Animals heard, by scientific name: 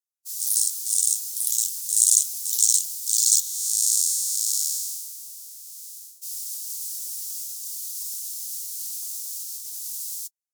Chorthippus mollis